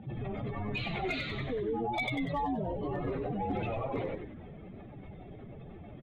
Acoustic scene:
restaurant